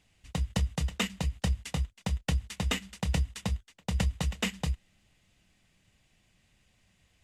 This was a loop I chopped up in Garageband. I don't have a beat slicer so I reduced the loop to its individual hits by zooming in and rearranging it. Then the loop was doubled and different effects applied to mangle it beyond recognition.